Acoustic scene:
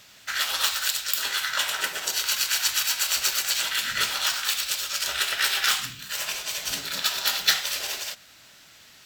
restroom